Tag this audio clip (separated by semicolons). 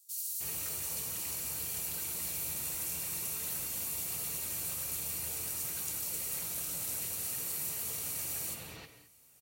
water; shower; 16bit; field-recording